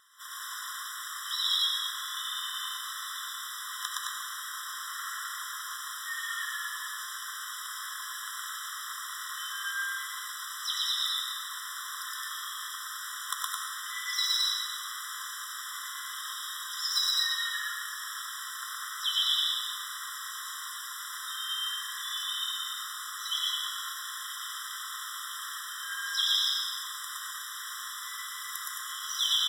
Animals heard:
Blue-headed Vireo, Wood Thrush